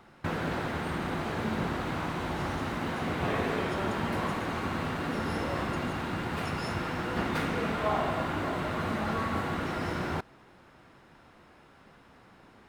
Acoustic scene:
subway station